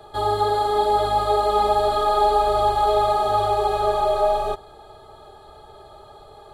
An ethereal sound made by processing a acoustic & synthetic sounds.
convolution, emotion, ethereal, choir-synthetic, blurred, angelic, synthetic-atmospheres, floating, atmospheric, formant